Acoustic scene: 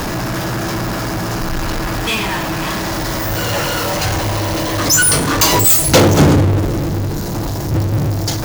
elevator